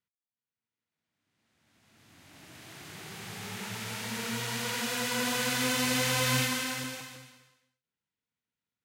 SL Uplifter 02 (v2)
uplifter piched up sound, created with Reaper, Synth1 VST, Wavosaur, Tal-Reverb3.